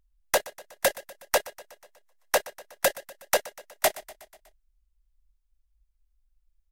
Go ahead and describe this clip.
MOV.Beat2
Computer beat Logic
noise, 120-bpm